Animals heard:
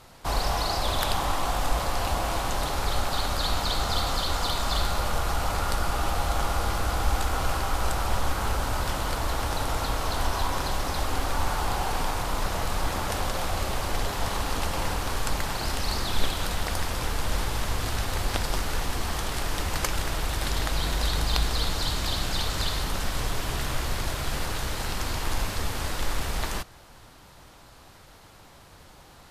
Mourning Warbler, Ovenbird